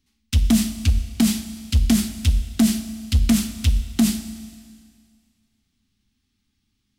This is a really punchy drum loop that runs at 172 BPM